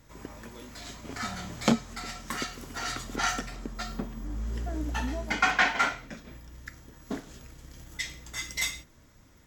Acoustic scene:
restaurant